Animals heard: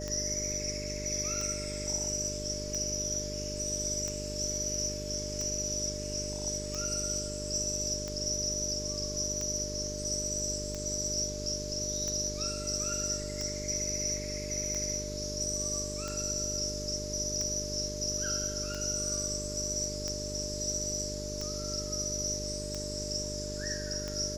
Buff-breasted Wren, Plumbeous Antbird, Screaming Piha, White-throated Toucan